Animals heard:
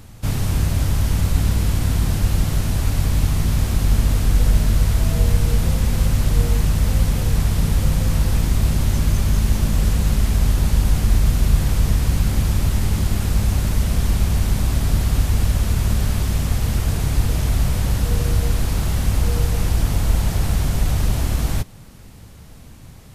Blackburnian Warbler, Mourning Dove